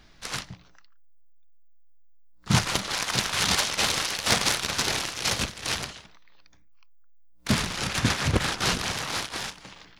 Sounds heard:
crumpling and crinkling